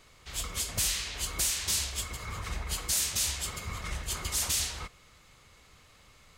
Sounds from the engine of a Hart Parr 30-60 "Old Reliable",
recorded on February, 19th 2015,
at Traktormuseum in Uhldingen at Lake Constance / Germany
Hart Parr 30-60 facts:
Year: between 1907-1918
Engine: 2 Cylinder, 38600ccm, 30/60 Horsepower
Weight: 9117kg